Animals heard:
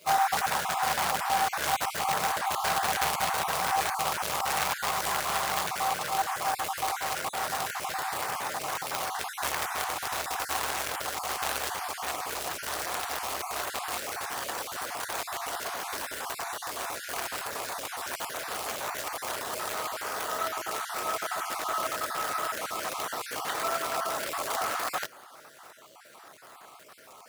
Canada Goose